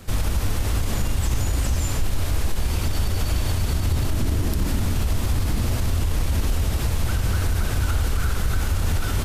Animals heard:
American Crow, Blackburnian Warbler, Dark-eyed Junco